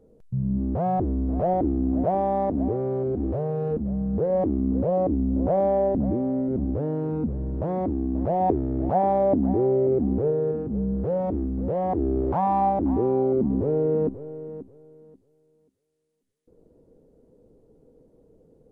digibass loop 140bpm
ambient, bass, bass-loop, bassloop, techno